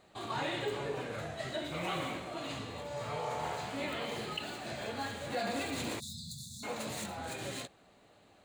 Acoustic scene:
restaurant